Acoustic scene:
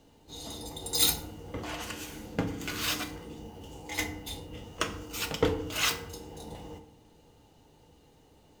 kitchen